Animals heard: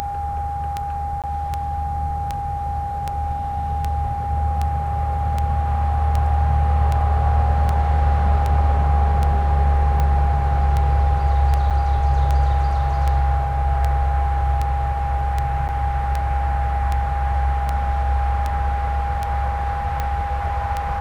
Ovenbird